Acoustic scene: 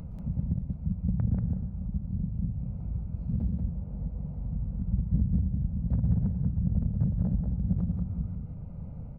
residential area